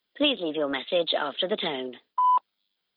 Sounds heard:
human voice, telephone, alarm